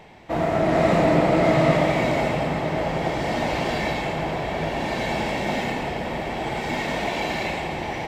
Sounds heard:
train, rail transport, vehicle